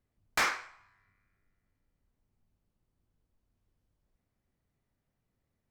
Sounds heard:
clapping, hands